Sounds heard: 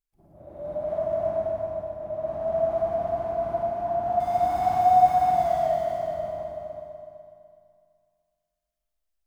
wind